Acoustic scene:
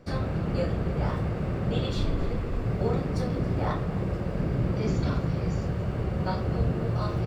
subway